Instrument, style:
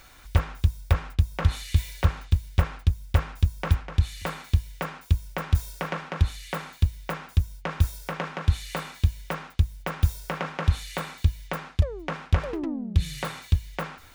drum kit, jazz